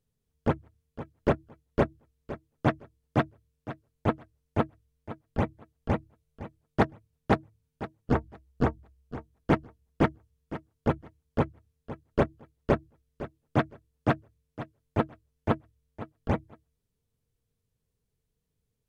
16 Bar Guitar Snare with Delay at 88bpm
(use PO-12 018)
operator, drum-loop, pocket, ibanez, drum, beat, organ, rhythm, distortion, engineering, maneki, clean, neko, teenage, Monday, 88bpm, snare, drums, mxr, guitar, cheap, rg2620, po-12, percussion-loop, machine, loop